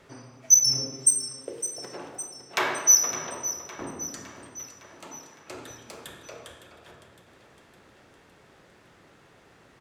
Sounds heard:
squeak